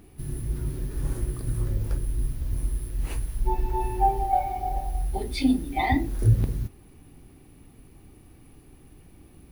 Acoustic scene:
elevator